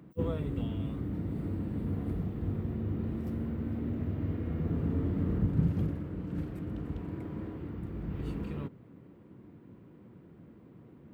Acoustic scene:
car